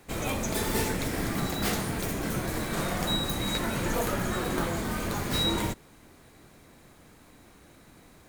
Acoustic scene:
subway station